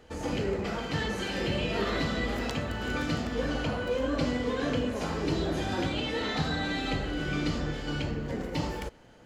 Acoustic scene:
cafe